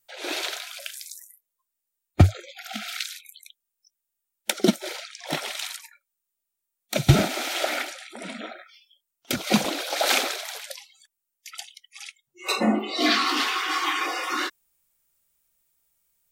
I threw some rocks in lake Camanhe while on vacation. they make sum sweet splashy sounds :) plush my toilet at the end